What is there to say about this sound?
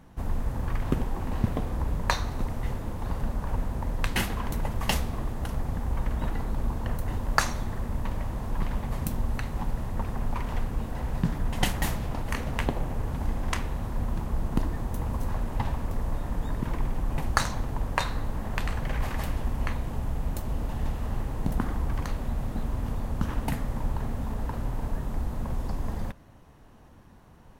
0064 Golf and birds
Playing golf, sounds of the balls and the grilles. Birds
20120116